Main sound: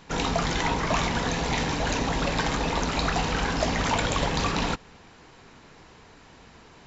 pump